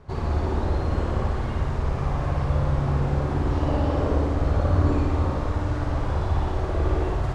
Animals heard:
Eastern Wood-Pewee